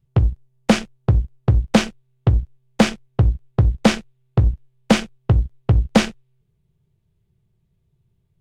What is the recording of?
114-hippedihop-beat
hip hop drumloop 114bpm